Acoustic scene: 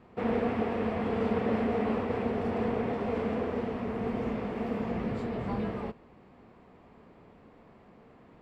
subway